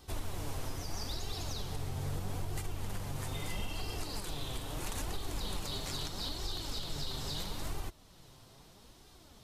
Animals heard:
Chestnut-sided Warbler, Mourning Warbler, Ovenbird, Wood Thrush